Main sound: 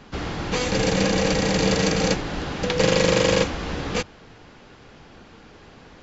slide rail